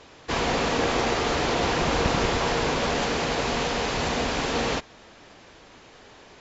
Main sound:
fan